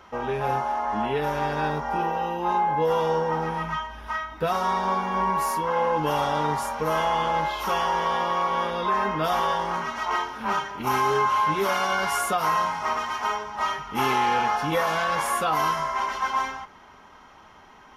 Lithuanian anthem sung by an ethnical Lithuanian born abroad
There is a tradition to sing the National song by every Lithuanian origin person no matter where they are in the world or space! 6 July at 9 pm Vilnius Time. Dainuokim kartu
Lietuvos himnas dainuoja Lietuviškos kilmė asmuo gime užsenije
#TautiškaGiesmė #GyvaTradicija #Liepos6
Eu, Europe, gesme, hymnas, Lietuvos, world